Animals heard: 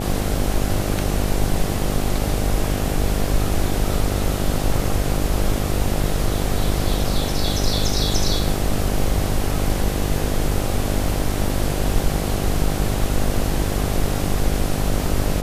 Ovenbird